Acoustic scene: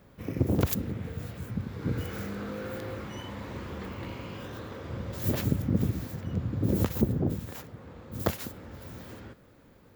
residential area